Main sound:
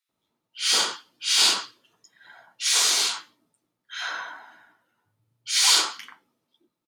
sniff